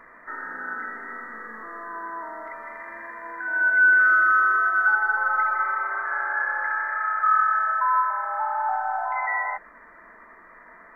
A dronesample which sound distorted, metallic and weird. This is from a Virus b synth.
ambient, distorted, drone, weird